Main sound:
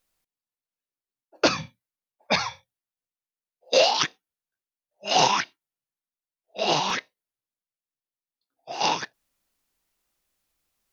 throat clearing